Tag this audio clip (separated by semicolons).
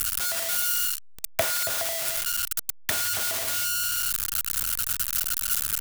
heineken; ORTF; XY120; bounce; bouncing; drop; beer; XY90